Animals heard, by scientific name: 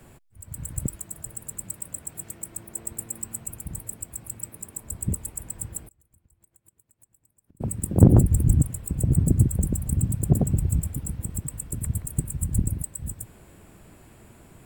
Decticus albifrons